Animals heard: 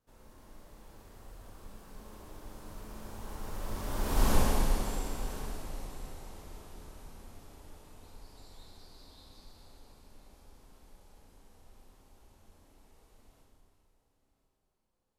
Common Yellowthroat